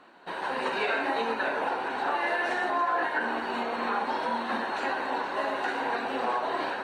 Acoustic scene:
cafe